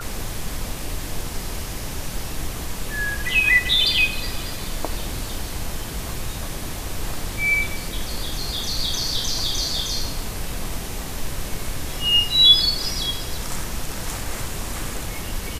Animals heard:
Hermit Thrush, Ovenbird